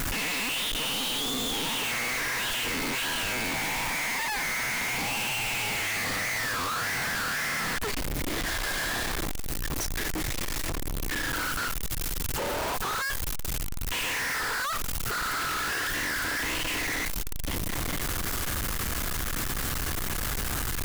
insects chirp
Chirping squeaks made for monster baby wasps. General chirps, and some distressed squeaks.
creature, insect, monster, chirp, bug